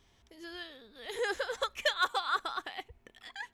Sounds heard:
crying and sobbing, human voice